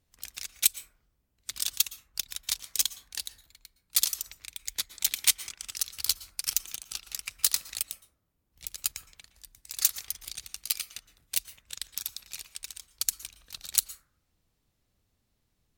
props cutlery subtle handling noises of bunch of forks mono 8040
This sound effect was recorded with high quality sound equipment and comes from a sound library called Props Box which is pack of 169 high quality audio files with a total length of 292 minutes. In this library you'll find different foley recordings.
effect, forks, fork, cutlery, foley, noise, props, sounddesign, handle, sound, tape, prop, metal, design, handling, duct